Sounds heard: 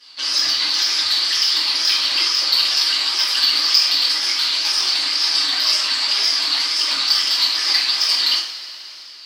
stream, water